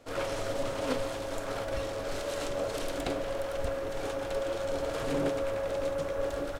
electric blinds moving up with switch